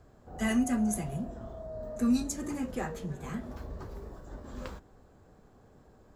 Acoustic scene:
bus